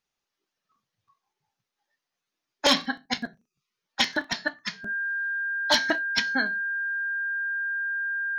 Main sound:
cough